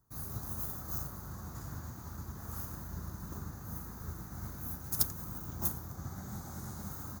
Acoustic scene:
residential area